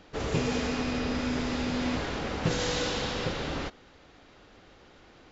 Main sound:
slide rail